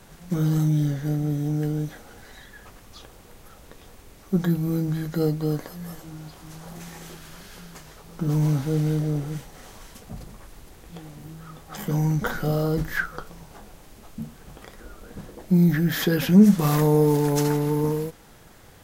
20070918 143246 IndiaZanskarThonde GrandFatherRecitingSutras
Field recording at the family house near Thonde Zanskar, India. Recorded by Sony PCM-D1.